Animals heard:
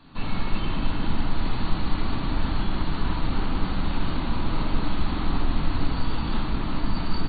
Black-throated Green Warbler, Hermit Thrush